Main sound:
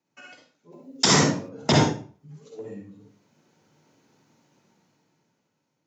cough